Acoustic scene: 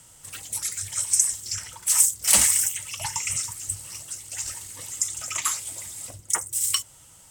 kitchen